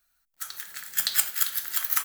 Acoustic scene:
restroom